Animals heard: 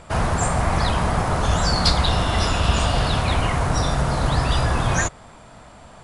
Gray Catbird, Red-eyed Vireo, Red-winged Blackbird